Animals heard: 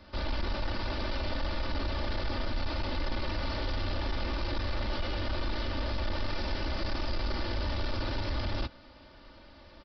Orange-crowned Warbler, Steller's Jay